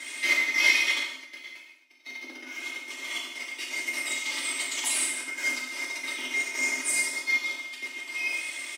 Tropical Dawn HowlerMonkey background
Taken just after dawn in Costa Rica. Found a spot near some Howler Monkeys.
ambient, America, birds, Central, Costa, environment, field-recording, insects, jungle, monkeys, Rica